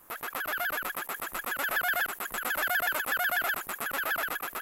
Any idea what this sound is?
I made this sound in a freeware VSTI(called fauna), and applied a little reverb.